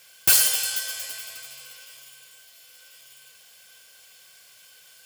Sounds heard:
hi-hat, cymbal, percussion, musical instrument, music